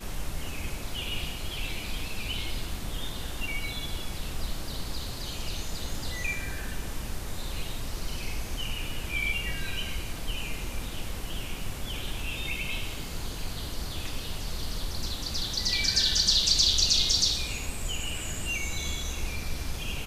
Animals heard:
American Robin, Black-and-white Warbler, Black-throated Blue Warbler, Ovenbird, Pine Warbler, Scarlet Tanager, Wood Thrush